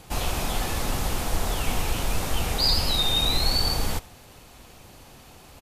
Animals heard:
Eastern Wood pewee